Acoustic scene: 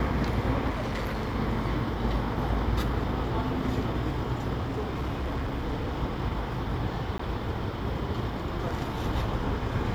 residential area